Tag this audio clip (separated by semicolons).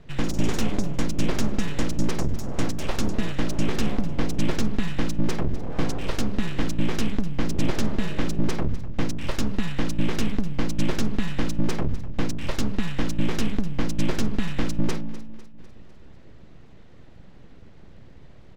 150; bass; beat; drum; loop; sample